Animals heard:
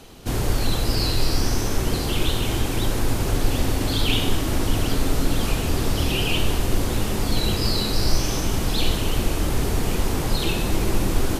Black-throated Blue Warbler, Red-eyed Vireo